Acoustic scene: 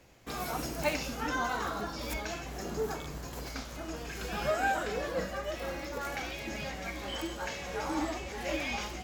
crowded indoor